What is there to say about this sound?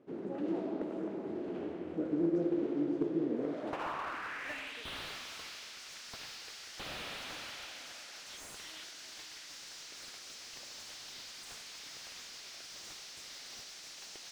steps and soft voices in reverberant, half-empty large hall at Santa Maria de la Alhambra church, Granada, Spain. Shure WL183 into Olympus LS10 recorder